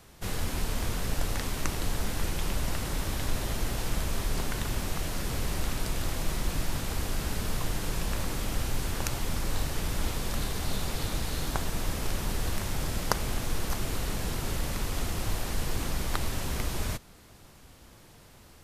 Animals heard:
Ovenbird